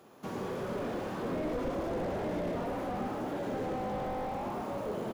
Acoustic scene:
cafe